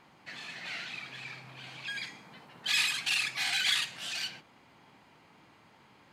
Parrots chirping in the tree tops.
jungle, rainforest, field-recording, exotic, birds, zoo, tropical, parrot, parrots, aviary, bird